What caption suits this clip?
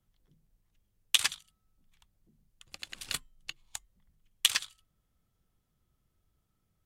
SLR Canon AE-1
A Canon AE-1. Shutter release at a 15th and 30th of a second. Film advance.
shutter, mechanic, canon, release